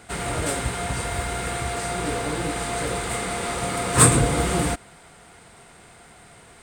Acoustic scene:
subway